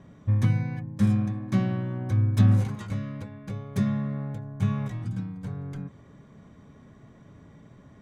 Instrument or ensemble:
acoustic guitar